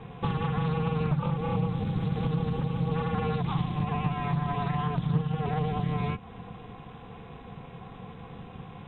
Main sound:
mosquito